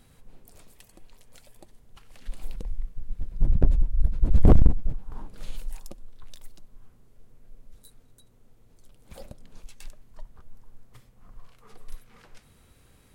Dog Breathing
breathing, canine, puppy